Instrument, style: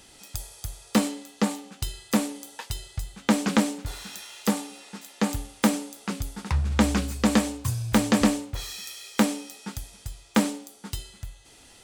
drum kit, neworleans